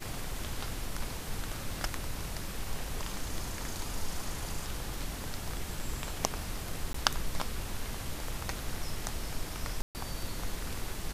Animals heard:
Black-throated Green Warbler, Golden-crowned Kinglet, Red Squirrel